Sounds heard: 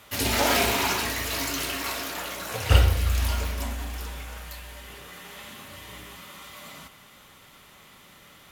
toilet flushing